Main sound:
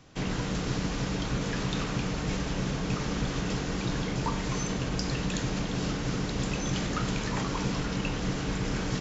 pump